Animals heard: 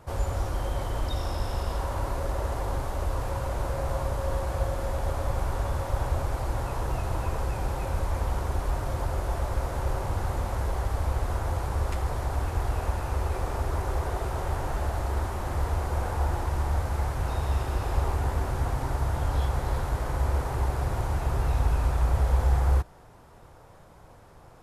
Red-winged Blackbird, Song Sparrow